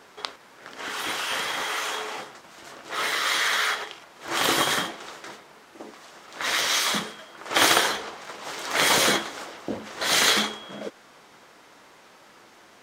Sound of shower curtain being pulled aside at various speeds. Recorded on a Marantz PMD661 with a shotgun mic.